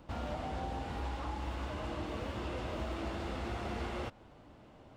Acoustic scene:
subway station